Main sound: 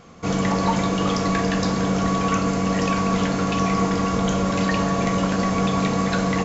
pump